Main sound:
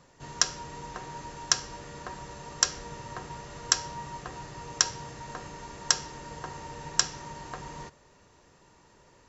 valve